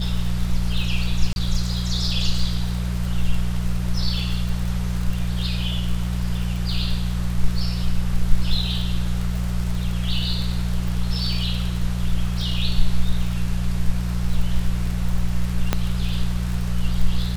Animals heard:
Ovenbird, Red-eyed Vireo